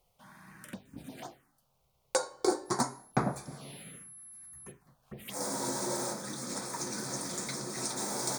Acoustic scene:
kitchen